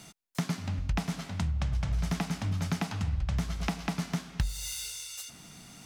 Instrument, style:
drum kit, soul